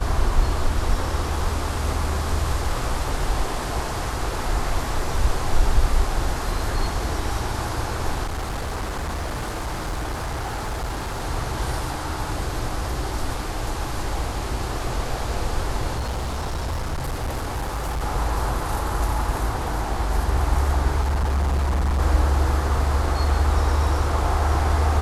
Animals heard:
Eastern Towhee, Song Sparrow